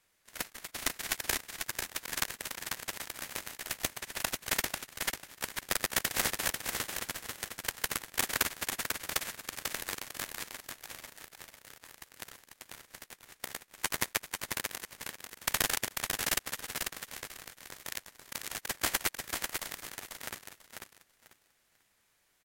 Synthesized granular noise.